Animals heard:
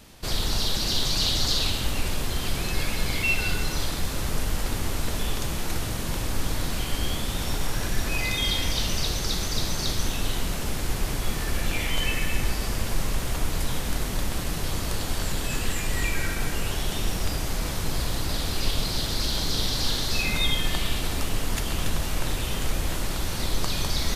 Black-and-white Warbler, Black-throated Green Warbler, Eastern Wood pewee, Ovenbird, Red-eyed Vireo, Rose-breasted Grosbeak, Wood Thrush